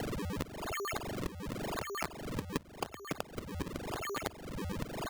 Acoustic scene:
park